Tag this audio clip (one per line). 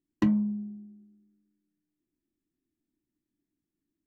birch
drum
General
GM
melodic
MIDI
tom